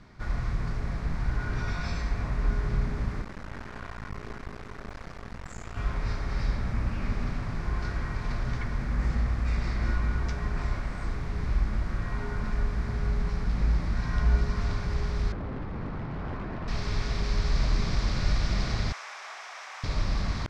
Sunday afternoon in September, a backyard in the middle of town, the AEVOX IE-M stereo microphone and the Sharp Minidisk MD-DR 470H player and what do you get?: This Track!